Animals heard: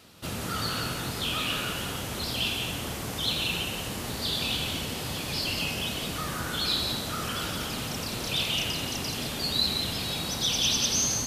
American Crow, Black-throated Blue Warbler, Ovenbird, Red-eyed Vireo